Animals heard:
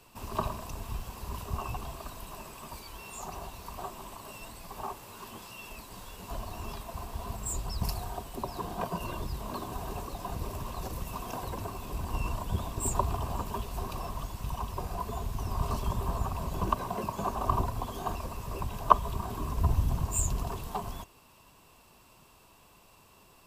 Kikuyu White-eye, White-eyed Slaty-Flycatcher